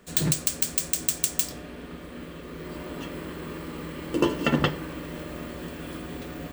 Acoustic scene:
kitchen